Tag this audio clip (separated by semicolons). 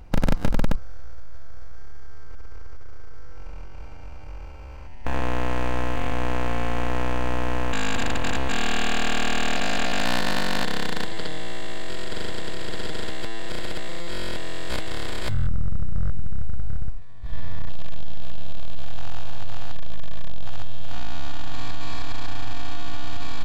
microphones; data; solenoids; computer